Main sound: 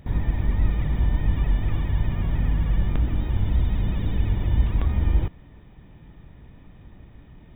mosquito